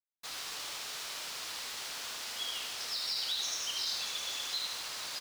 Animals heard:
Fox Sparrow